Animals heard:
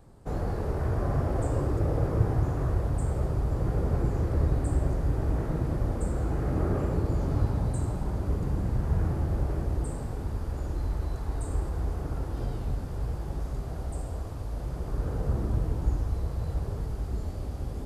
unidentified bird